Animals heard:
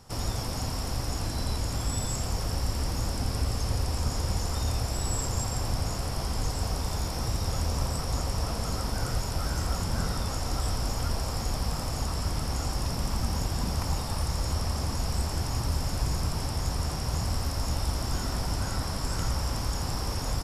American Crow, Cedar Waxwing